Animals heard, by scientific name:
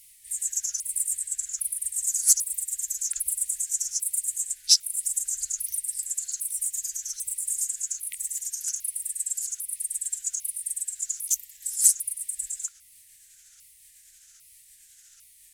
Eupholidoptera schmidti